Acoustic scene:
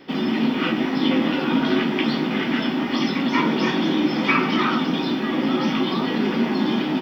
park